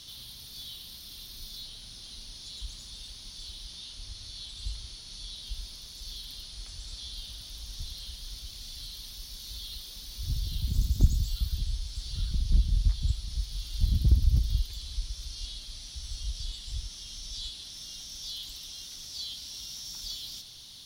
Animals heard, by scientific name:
Neotibicen pruinosus